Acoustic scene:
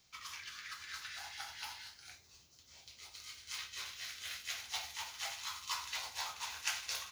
restroom